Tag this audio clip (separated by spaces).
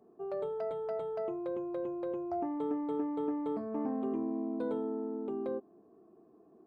stuff cut hiphop